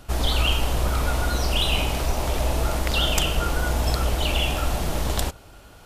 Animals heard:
American Crow, Red-eyed Vireo